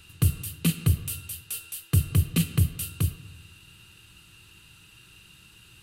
4 Beat 08 Triphop
4 Beat Drum loop for Triphop/Hiphop4 Beat Drum loop for Triphop/Hiphop
drum-loop, Triphop, drums, beat, loop, Trip-hop